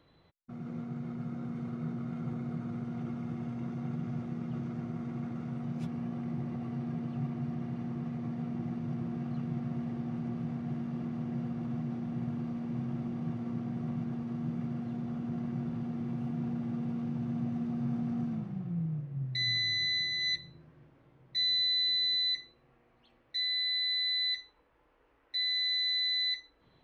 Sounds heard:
microwave